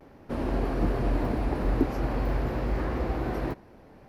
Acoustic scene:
street